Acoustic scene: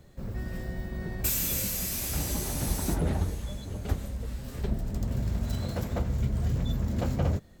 bus